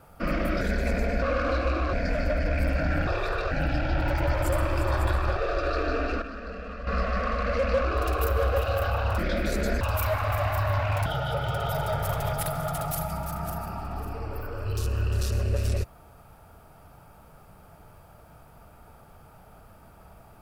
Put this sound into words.
Ambience Hell 00
A dark and hellish ambience loop sound to be used in horror games. Useful for evil areas where sinister rituals and sacrifices are being made.
hell, indiegamedev, game, sfx, frightening, horror, gaming, video-game, indiedev, gamedeveloping, games, rpg, videogames, gamedev, fear, terrifying, scary, fantasy, ambience, epic, frightful